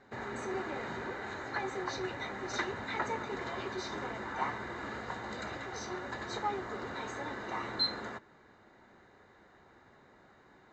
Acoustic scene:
bus